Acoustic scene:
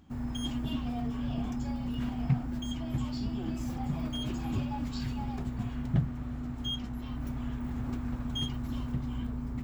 bus